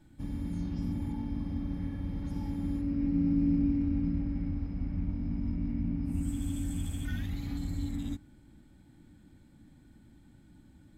This is a compilation of spaceship cockpit noises I created for a sci-fi themed game project. Since some of the sounds weren't used in the game, I've uploaded these for everyone to use for free.
All the sounds were created with Native Instruments' Massive synthesizer and several field recordings.
You can find and download other sounds from the project in the pack.